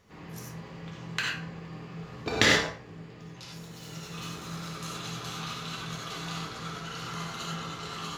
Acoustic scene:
restroom